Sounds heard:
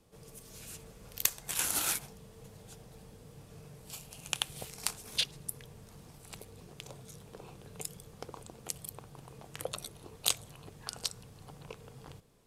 chewing and mastication